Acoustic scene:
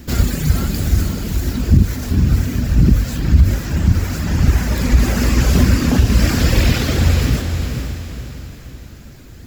street